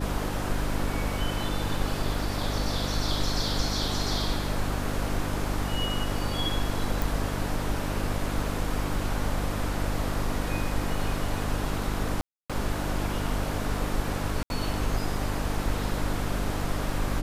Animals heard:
Hermit Thrush, Ovenbird